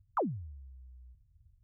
Laser Kick
Laser like kick sound from analog modular synth
drum, kick